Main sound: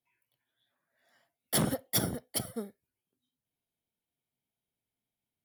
cough